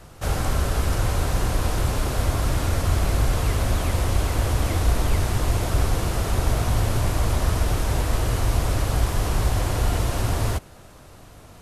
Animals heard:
Northern Cardinal